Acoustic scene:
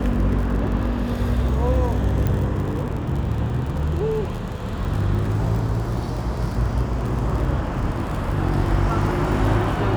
street